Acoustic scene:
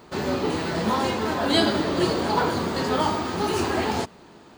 cafe